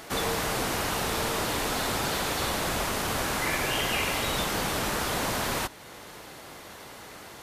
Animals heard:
Hermit Thrush, Ovenbird, Swainson's Thrush